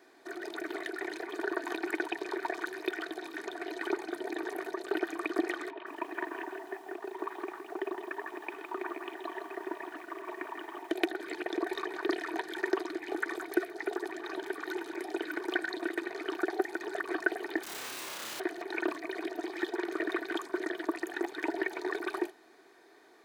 Water trickling beneath a field of boulders.